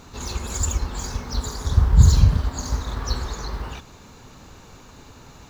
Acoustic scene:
park